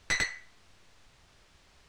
Beer Bottle Clinks-03
bottle, beer, klang, hit, clink, clang, jangle